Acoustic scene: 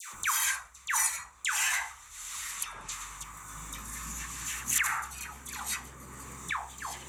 kitchen